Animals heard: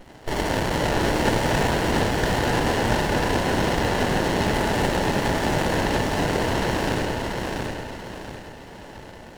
Black-capped Chickadee